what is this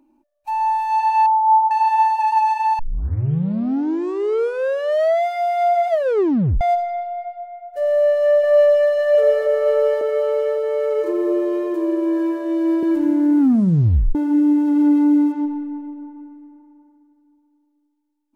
synth flute
A synthesised flute sample - really an attempt to emulate the fantastic native flute samples by freesounder kerri. Of course these synth versions do not compare to kerri's beautiful sounds but do come quite close to a realistic flute sound. The hard parts were getting the vibrato right and mixing a realistic amount of the flute's characteristic " breathiness". From my Emulated instruments sample pack.